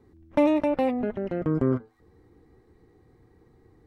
guitar melody 3
Improvised samples from home session..